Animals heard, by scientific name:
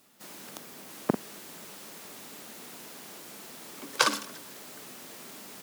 Acrometopa macropoda